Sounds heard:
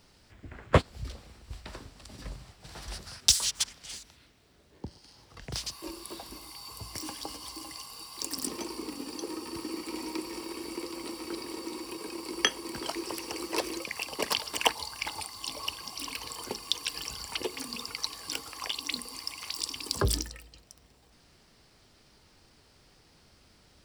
cutlery dishes, footsteps, running water